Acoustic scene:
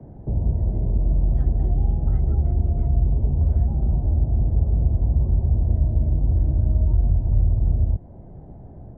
car